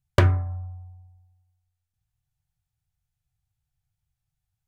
Doumbek Doum2
Recording of my personal Doumbek 12”x20” goblet hand drum, manufactured by Mid-East Percussion, it has an aluminum shell, and I installed a goat-skin head. Recording captured by X/Y orientation stereo overhead PZM microphones. I have captured individual articulations including: doum (center resonant hit), tek (rim with non-dominant hand), ka (rim with dominant hand), mute (center stopped with cupped hand), slap (flat of hand), etcetera. In addition I have included some basic rhythm loops which can be mixed and matched to create a simple percussion backing part. Feedback on the samples is welcome; use and enjoy!
Darabuka, percussion, hand, dumbek, African, Silk-Road, stereo, Egyptian, Middle-East, Doumbec, Tombek, drum, Djembe